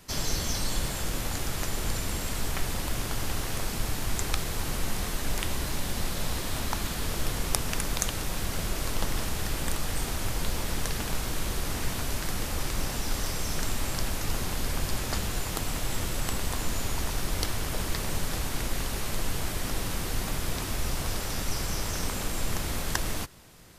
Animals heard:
Blackburnian Warbler, Golden-crowned Kinglet